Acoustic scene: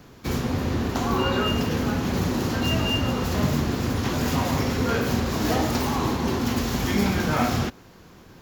subway station